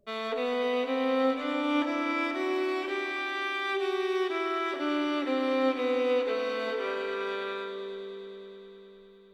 Violin - G major
Part of the Good-sounds dataset of monophonic instrumental sounds.
instrument::violin
note::G
good-sounds-id::6295
mode::major
violin, scale, Gmajor, good-sounds, neumann-U87